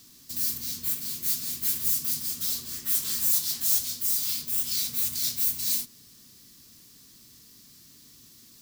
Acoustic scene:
restroom